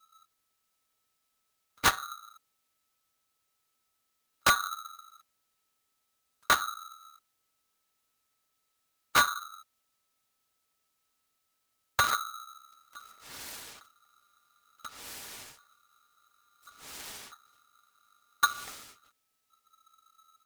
phone book drop on table and push
Dropping a phone book on a table and giving it a little push.
Recorded with H5 Zoom with NTG-3 mic.
Please note: No phone books were harmed in the making of the audio (sorry about the trees).
phone, white, push, drag, yellow, pages, book, drop, table